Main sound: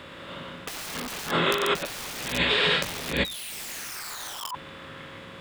throat clearing